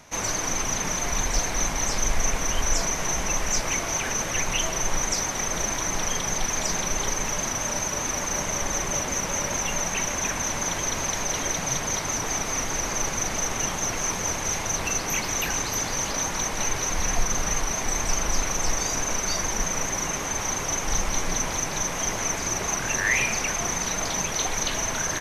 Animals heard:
Slate-colored Boubou